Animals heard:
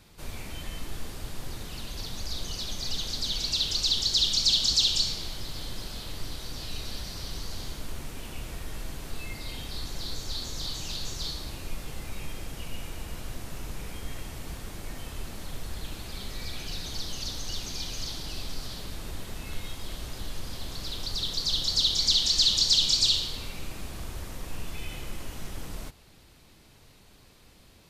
American Robin, Black-throated Blue Warbler, Ovenbird, Scarlet Tanager, Wood Thrush